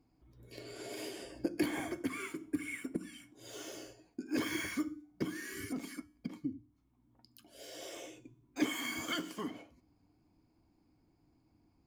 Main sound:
cough